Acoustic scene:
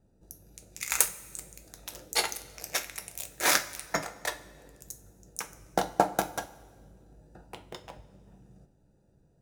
kitchen